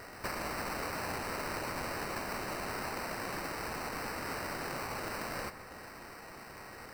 Wind blowing through the trees in a forest in Sweden at night. There is no rain, only wind blowing in the trees.
air, blowing, foliage, forest, leaves, night, trees, wind